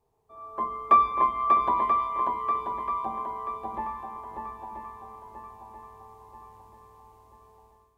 Short Piano Intro 3
Short simple Piano intro for various use in movies and games. You can find more like these in my pack "Piano Intros"
;) Thank you!
audacity, cinematic, recording, Beautiful, dramatic, movie, Keys, Background, Tascam-DR40, Ambiance, Short-film, Piano, game, film, Field-recorder, music, Tascam